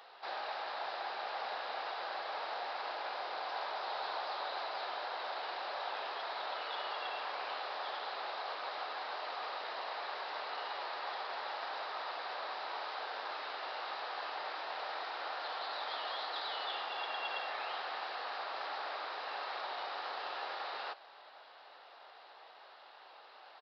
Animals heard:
American Robin, Purple Finch